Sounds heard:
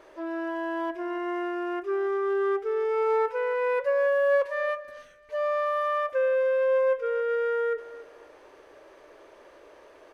wind instrument and woodwind instrument, musical instrument, music